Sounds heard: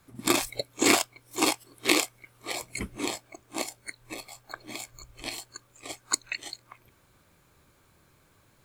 chewing and mastication